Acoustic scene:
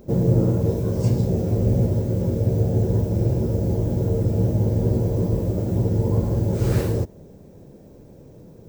car